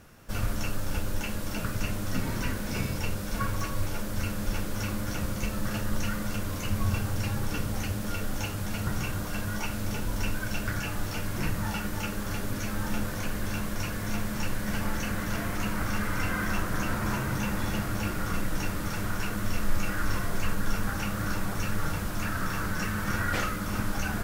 indoors ambient room tone clock ticking distant TV
distant, tv, indoors, tone, ticking, clock, ambient, room